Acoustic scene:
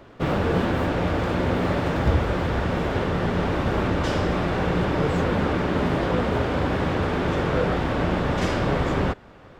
subway